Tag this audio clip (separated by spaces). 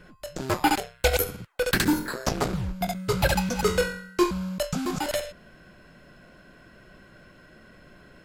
sounds weird beats